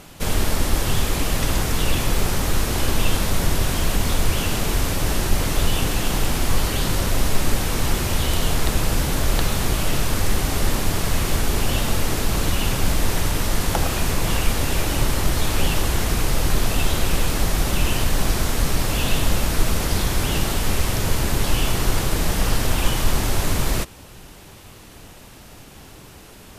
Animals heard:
Red-eyed Vireo